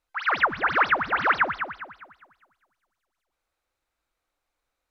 Generic unspecific arftificial space sound effect that can be used in games to indicate something technologically laser beam related happened